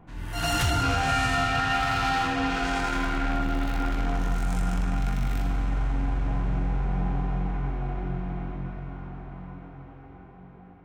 Jump-Scare 7
Remix of sound effects to provide a jump scare for a Halloween prop
pneumatic, jump-scare, creepy, prop, audio, scare, build, sound-effect, fright, animated, trigger, animatronic, speaker, jumper, horror, remix